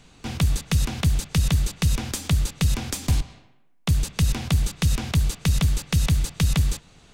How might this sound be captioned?
Drum Beat 6 - 95bpm
Groove assembled from various sources and processed using Ableton.
percussion-loop, drum-loop, drums, groovy